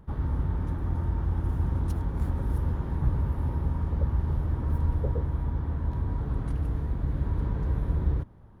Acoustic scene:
car